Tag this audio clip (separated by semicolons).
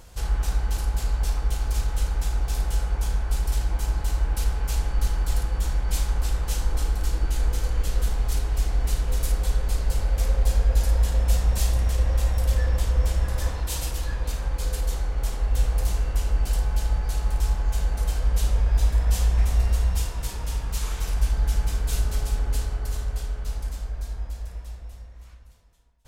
engine; field-recording; locomotive; machine; sound-effect; train